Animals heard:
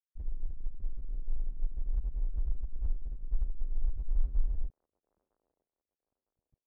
Tufted Titmouse